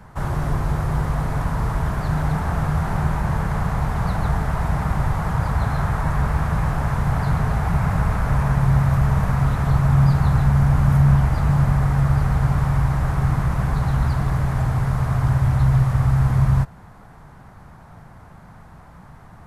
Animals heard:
American Goldfinch